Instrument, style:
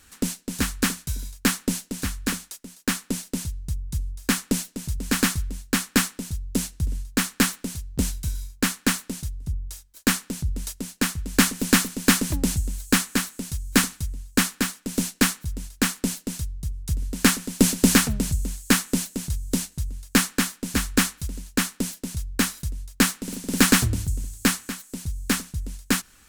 drum kit, latin